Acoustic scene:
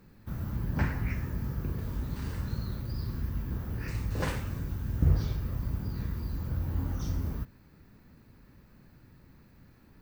residential area